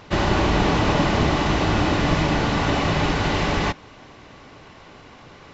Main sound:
fan